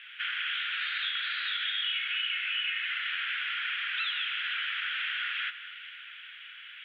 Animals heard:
Red-eyed Vireo, Veery, Yellow-bellied Sapsucker